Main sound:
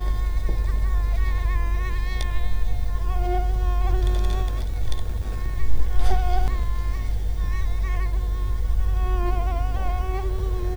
mosquito